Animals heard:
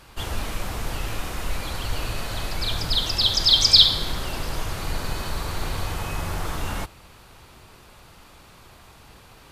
American Robin, Black-throated Blue Warbler, Ovenbird, Pine Warbler, Red-breasted Nuthatch, Red-eyed Vireo